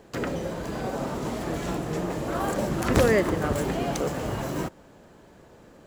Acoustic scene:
crowded indoor